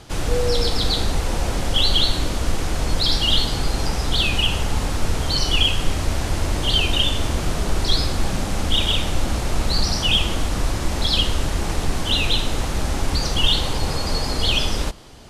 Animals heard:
Blue Jay, Mourning Dove, Red-eyed Vireo, Yellow-rumped Warbler